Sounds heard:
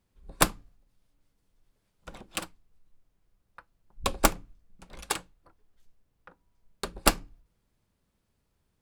slam, door, domestic sounds and home sounds